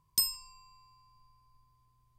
Multisample hits from a toy xylophone recorded with an overhead B1 microphone and cleaned up in Wavosaur.